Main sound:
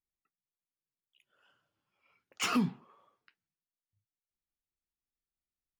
sneeze